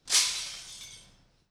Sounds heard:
shatter, glass